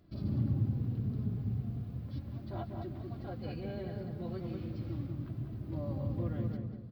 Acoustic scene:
car